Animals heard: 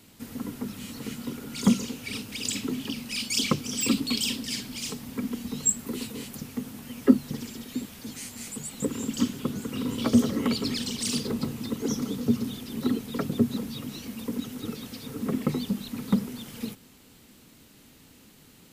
Scarlet-chested Sunbird, White-browed Sparrow-Weaver